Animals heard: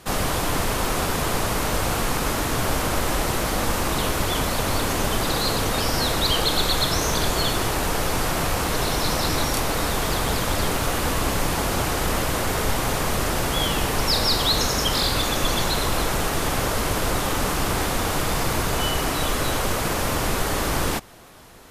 Fox Sparrow, MacGillivray's Warbler